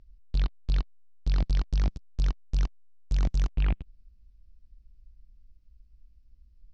Acid Modulation Sample 3
Acid sound for sampling, recorded with Ableton
Acid, Psychedelic, Experimental, Mental, TB-03